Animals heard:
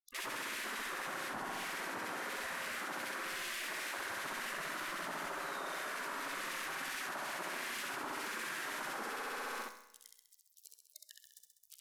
Red-winged Blackbird